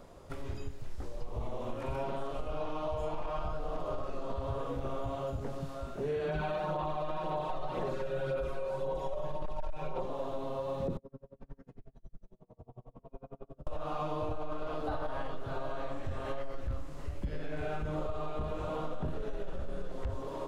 ganze gompa monks དཀར་མཛེས
dr1 field recording inside Ganze Gompa, Tibet, of the monks morning meditation prayer ritual.
དཀར་མཛེས